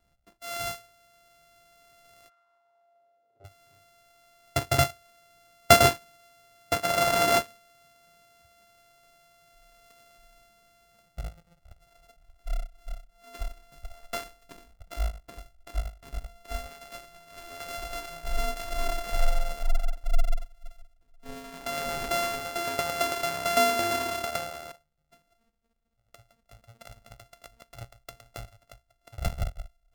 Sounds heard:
cutlery dishes, footsteps, keyboard typing, phone ringing, running water